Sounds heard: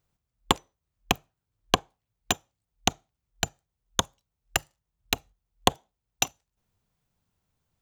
wood